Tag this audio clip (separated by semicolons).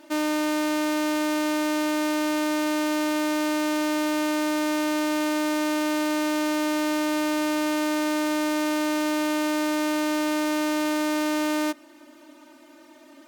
clean; oscillator